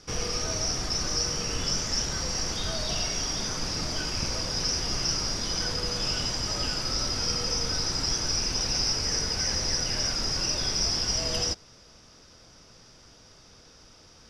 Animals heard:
Black-billed Thrush, Blue-gray Saltator, Buff-throated Saltator, Green-backed Trogon, Undulated Tinamou, White-throated Toucan, White-winged Becard